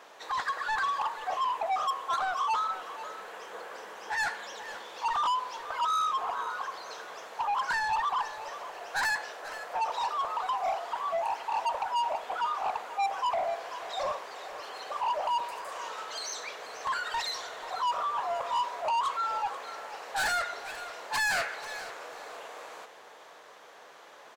Australian Magpie - Gymnorhina Tibicen - Carroling
The sound of an Australian Magpie (Gymnorhina Tibicen) standing on my front lawn, this sound is known as 'carolling' with a few squawks thrown in at the end (the squawks are a more common magpie sound). In the background you can faintly hear the sound of some 'Noisy Miners' (birds) and Rainbow Lorikeets. This is a classic Australian suburban sound, and one that expatriated Australians miss when overseas for extended periods. I have filtered out low frequencies (unrelated to the bird) from traffic in the background. Recording distance ~ 5 meters. Recording chain: Rode NT4 (stereo mic) – Sound Devices Mix Pre (Pre amp) – Edirol R-09 digital recorder.
australian-magpie, avian, bird, carolling, carroling, gymnorhina-tibicen, magpie